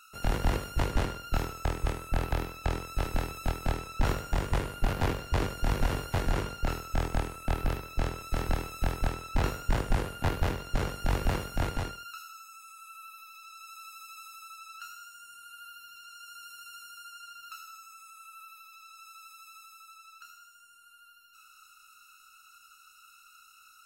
Fight Music Synth Tense Loop
Quick Tense Synth Loop for Fight Scene.
ambient, battle, beat, digital, dnd, dragons, dungeons, dungeonsanddragons, electronic, epic, fantasy, fast, game, loop, music, podcast, rhythmic, rpg, scifi, synth, tense